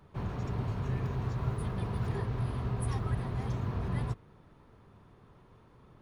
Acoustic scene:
car